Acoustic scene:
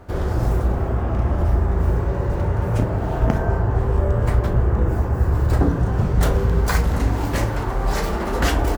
elevator